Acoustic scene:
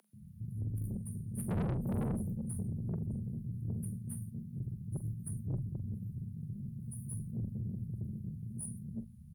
bus